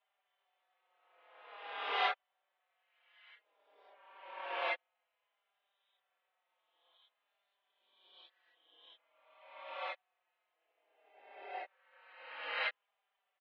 Reverse Reverb Impact
A recording of impact sounds processed with reverb and then reversed to create cinematic swooshes.
cinematic, hard, impact, reverb, reverse, transition, whoosh